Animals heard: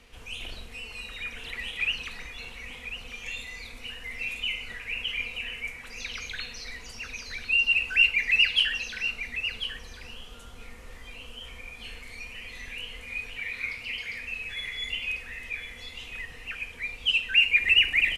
Iiwi, Omao, Red-billed Leiothrix